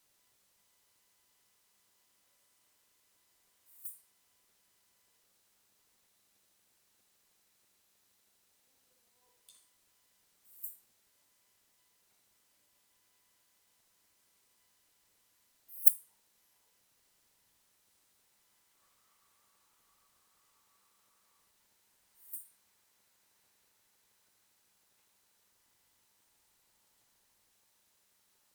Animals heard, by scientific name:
Poecilimon pseudornatus